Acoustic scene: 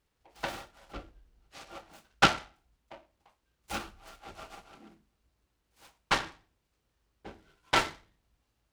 kitchen